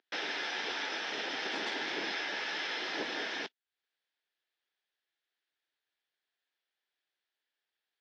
Jet Fighters and Helicopter Launches and Recoveries (Landings) on Aircraft Carrier
Source video description: Various launches and recoveries of aircraft aboard the USS George H. W. Bush (CVN 77)
air, aircraft, airplane, aviation, engine, helicopter, jet, landing, launch, loop, looping, motor, noise, plane, propeller, propulsion, recovery, speed, start